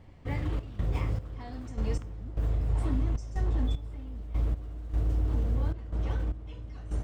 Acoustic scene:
bus